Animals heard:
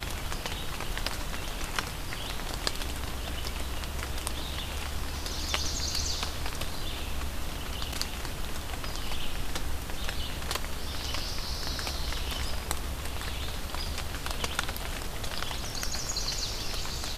Chestnut-sided Warbler, Red-eyed Vireo